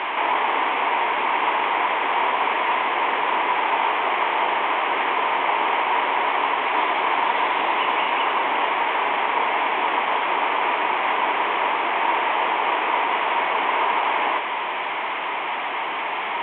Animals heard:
Fox Sparrow